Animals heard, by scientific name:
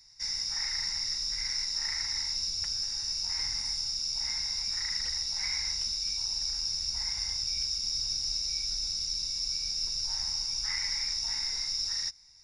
Boana albopunctata